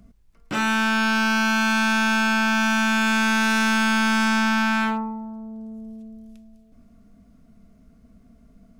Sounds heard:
bowed string instrument, musical instrument, music